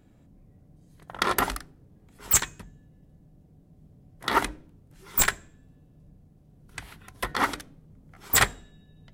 Using a 3 hole punch. Recorded on ZOOM sound recorder.
mechanical, office, holepunch, paper